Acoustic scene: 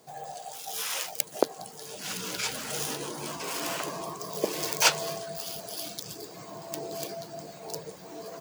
elevator